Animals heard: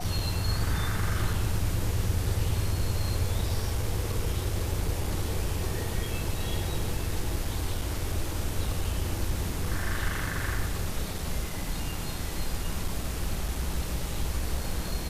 Black-throated Green Warbler, Hairy Woodpecker, Hermit Thrush, Red-eyed Vireo